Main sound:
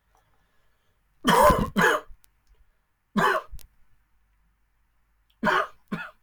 cough